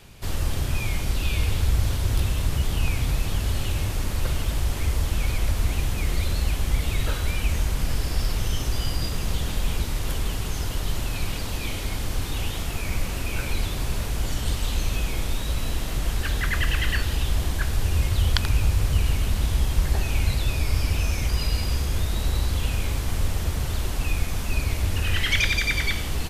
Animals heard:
American Robin, Black-throated Green Warbler, Eastern Wood pewee, Red-eyed Vireo, Rose-breasted Grosbeak, Tufted Titmouse